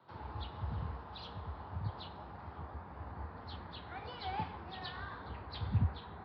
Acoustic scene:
park